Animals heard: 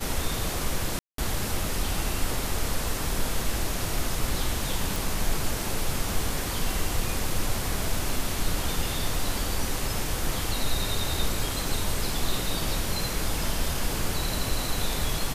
Blue-headed Vireo, Golden-crowned Kinglet, Winter Wren